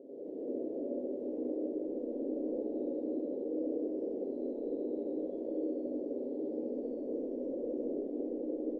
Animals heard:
Winter Wren